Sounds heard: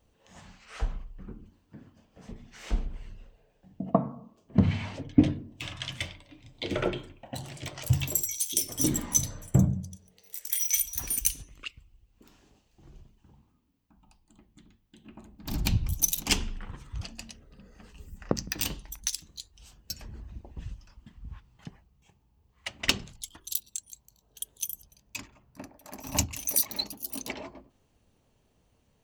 door open close, footsteps, keychain, wardrobe drawer open close